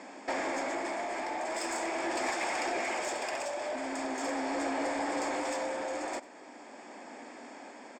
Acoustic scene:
bus